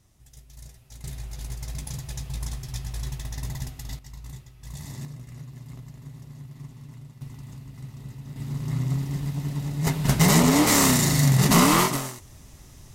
ford mustang v8 rear 2
engine, v8